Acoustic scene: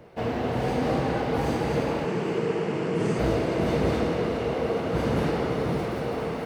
subway station